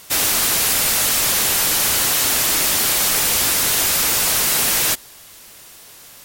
Raw Data 8
Various computer programs, images and dll/exe files opened as Raw Data in Audacity.